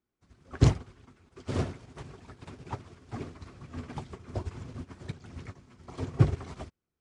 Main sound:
ship or boat